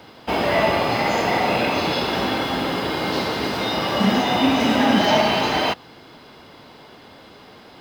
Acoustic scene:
subway station